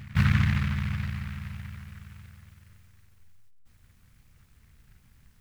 cSonor Kick1 R06
cSonor Kick
Head: 1
Mic: R
Pressure: 6 of 6
The Sonor Kick Set includes many acoustic field recording samples of a Sonor Kick drum. The recordings are separated by categories denoted by a number and letter according to drum head & microphone position, including different volumes/velocities. Here is a key to help you understand:
cSonor Kick[#] [Pan][Pressure]
[#]: Which drum head used.
[Pan]: Which side the microphone were partial to.
[Pressure]: The velocity/hardness the drum was hit at (ascending in intensity)
By providing the different heads, mic positions, and intensities, the Sonor Kick Set has everything you will ever need to get authentic kick drum samples. Enjoy!
01, 1, acoustic, bass, csonor, different, drum, drums, hardness, hit, kick, pressure, sonor, thud